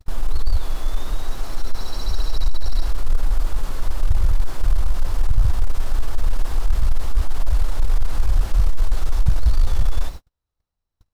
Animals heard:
Eastern Wood pewee, Pine Warbler